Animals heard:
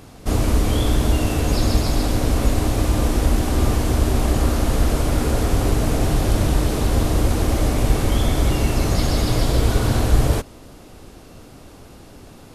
Eastern Towhee